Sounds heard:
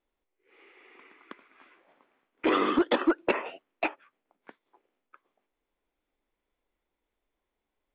cough, respiratory sounds